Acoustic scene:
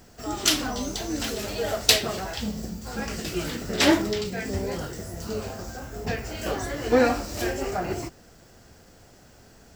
crowded indoor